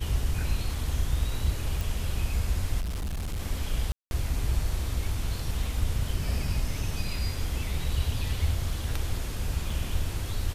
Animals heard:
Black-throated Green Warbler, Eastern Wood pewee, Red-eyed Vireo, Rose-breasted Grosbeak